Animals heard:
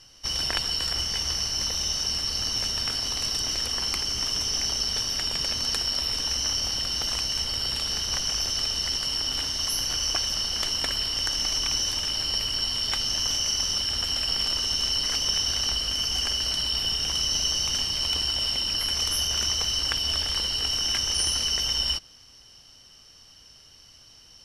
White-eared Ground-Sparrow